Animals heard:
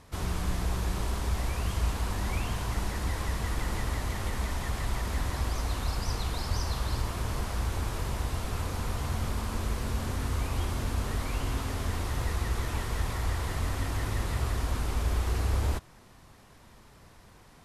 Common Yellowthroat, Northern Cardinal